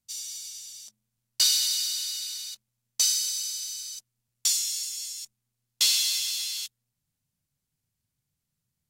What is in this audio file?
1983 Atlantex MPC analog Drum Machine cymbal sounds choked